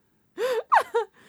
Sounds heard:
laughter, human voice